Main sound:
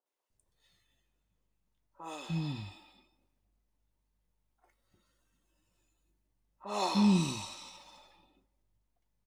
sigh